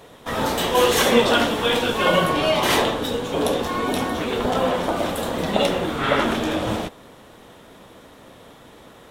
Gwangju Starbucks Ambience 2
Foley recording of ambiance in a Starbucks in Gwangju, South Korea. Mostly comprised of people talking (Korean) and normal espresso making sounds.